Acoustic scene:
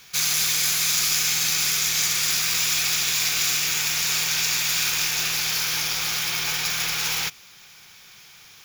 restroom